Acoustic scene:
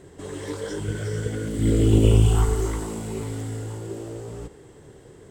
street